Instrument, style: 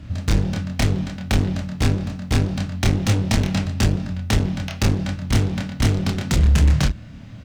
drum kit, jazz